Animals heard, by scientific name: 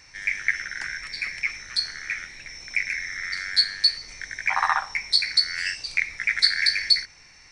Dendropsophus nanus, Pithecopus azureus